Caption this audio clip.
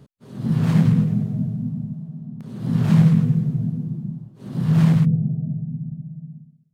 Bronze Dragon Fly
Sound for a bronze-feathers Dragon.